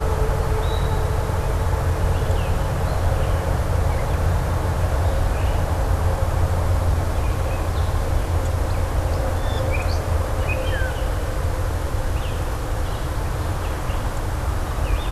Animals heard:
Gray Catbird, Red-eyed Vireo